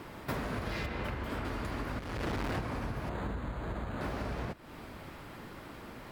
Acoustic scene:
street